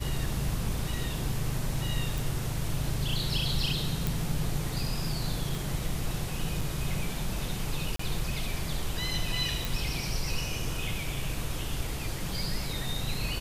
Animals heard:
American Robin, Black-throated Blue Warbler, Blue Jay, Eastern Wood pewee, Mourning Warbler, Ovenbird, Rose-breasted Grosbeak